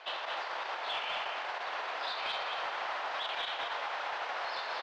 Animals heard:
Ovenbird, Red-eyed Vireo